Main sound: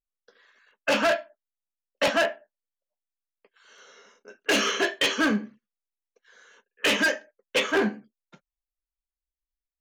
cough